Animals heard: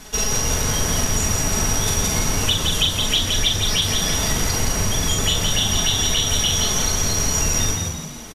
Gray Apalis